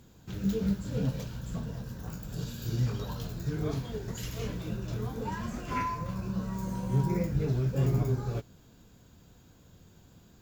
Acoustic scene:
crowded indoor